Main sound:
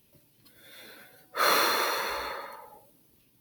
sigh